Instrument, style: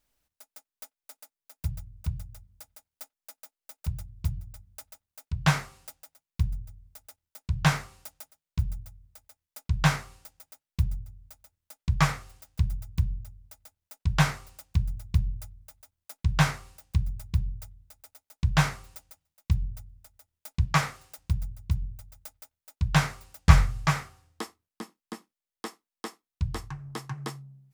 drum kit, afrocuban